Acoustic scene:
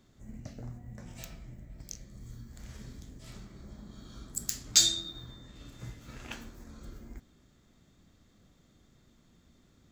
elevator